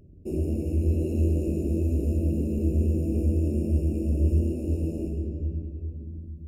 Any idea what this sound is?
Chorus Low Note
This is a few takes of myself layered and pitched down with some reverb added, be sure to give a link if you make anything, I'd love to hear it!
Have fun :)
low, old, hum, church, song, deep, Chorus, people, reverb